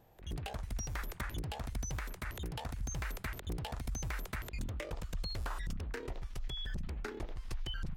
hello this is my TRACKER creation glitchcore break and rhythm sound
overcore, lo-fi, skrech, sci-fi, strange, soundeffect, electronic, sound-design, glitch, anarchy, weird, future, digital, loop, core, experymental, extremist